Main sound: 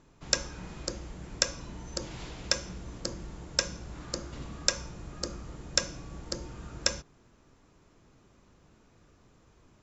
valve